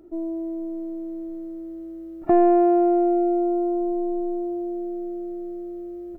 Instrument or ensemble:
electric guitar